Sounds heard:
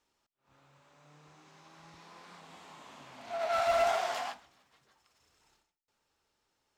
car, motor vehicle (road), vehicle